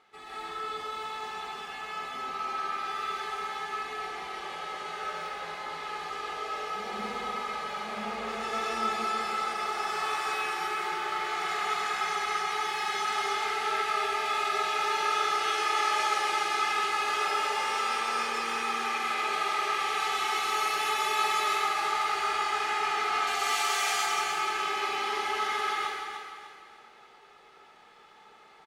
huelga banco de chile 03 - recorrido de la marcha y la medallita
vuvuzelas in crecendo
se propone el recorrido de la marcha
termina con la medallita por chico trujillo
ahumada, banco